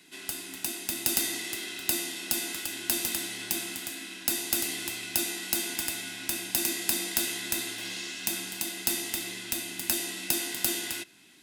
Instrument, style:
drum kit, jazz